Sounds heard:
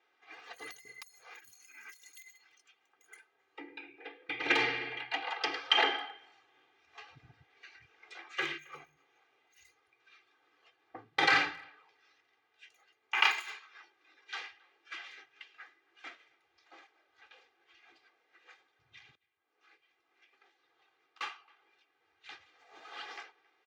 door open close, footsteps, keychain, light switch